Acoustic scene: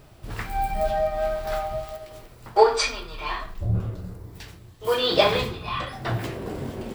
elevator